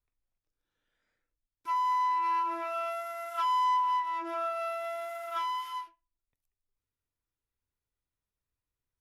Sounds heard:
wind instrument and woodwind instrument, musical instrument, music